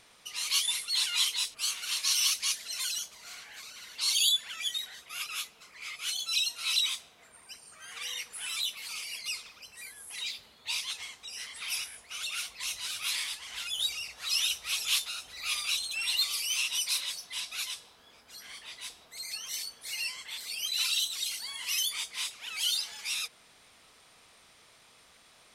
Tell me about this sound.
Parrots in tree
A flock of Australian parrots in a tree squawking.
birds, flock, parrots, squawking